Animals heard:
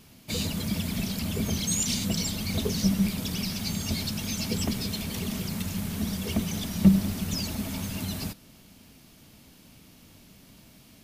Red-cheeked Cordonbleu